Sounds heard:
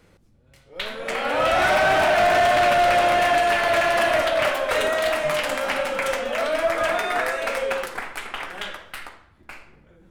cheering, shout, human group actions, human voice